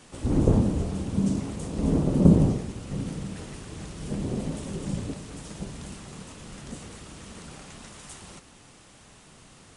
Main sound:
rain